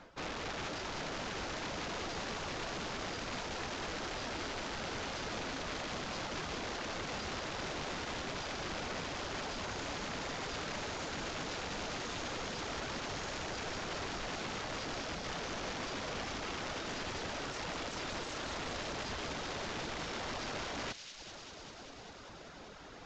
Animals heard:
Buff-throated Saltator, Rufous-tailed Hummingbird